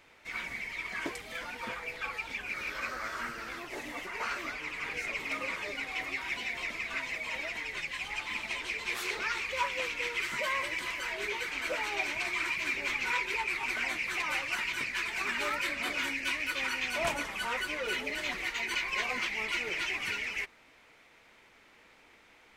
A market place in France with ducks and chicken